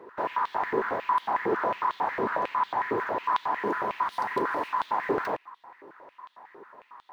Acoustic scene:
car